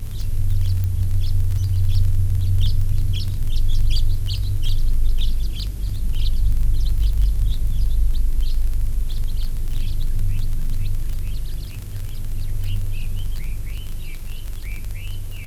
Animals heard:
House Finch, Red-billed Leiothrix